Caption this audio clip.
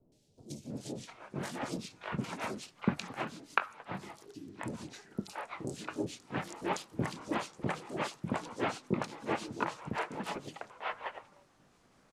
cutting / slicing
we cut some fried garlic into spaghetti, yummy!
knife, oil, garlic, slicing, slice, board, onion, flesh, meat, cutting